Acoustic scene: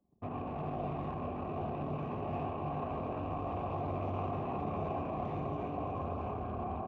elevator